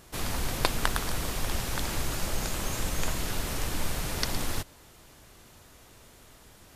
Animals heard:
Black-and-white Warbler